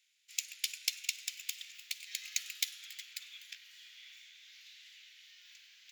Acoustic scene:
crowded indoor